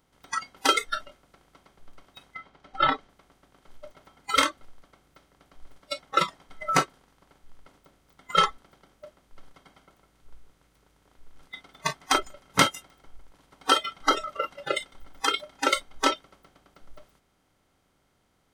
Japanese Ceramic Rice Pot
A traditional ceramic Japanese rice pot cooking a fresh pot of short-grain white rice. Recorded in a home in Shinagawa, Tokyo in December 2013.
rice, hissing, boiling, pressure, cooker, bubbling, clattering, food, kitchen, wet, metal, Tokyo, traditional, bubble, boil, stove, cook, hot, kettle, cup, steam, Shinagawa, water, cooking, pot, Japan, froth, ceramic